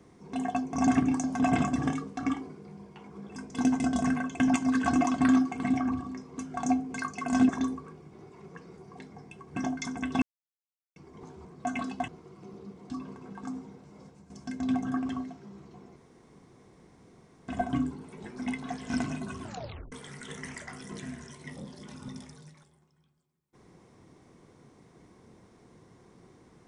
Bathtub-Drain
Stereo recording of me filling up the bathtub completely full. During the draining process, my drain/plughole makes loud "glugging" sounds, which starts around 12 seconds. A the ending, the water quietly swirls in a counter-clockwise motion into the drain/plughole.